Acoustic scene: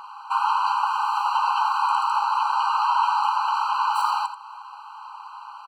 residential area